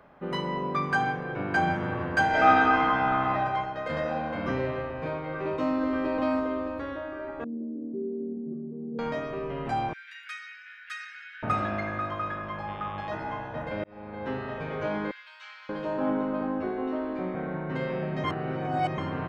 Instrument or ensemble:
solo piano